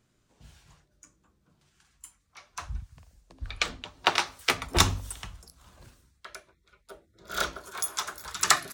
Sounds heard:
door open close, keychain